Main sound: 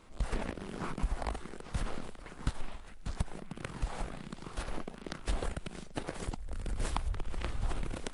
footsteps